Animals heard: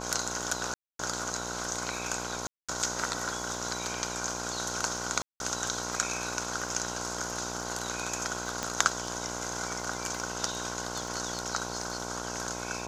Apapane